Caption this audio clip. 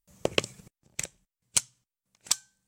A recording of me unplugging a phone charger, various times.
unplug, unplugging, cable, plug, connect, usb